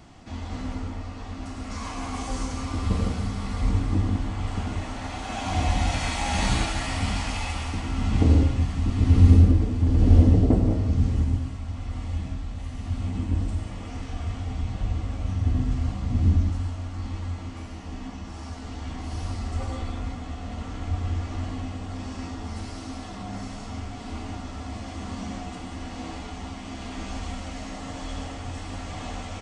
Lonely cars
a recording of cars edited to feel lonely
edited, lonely, cars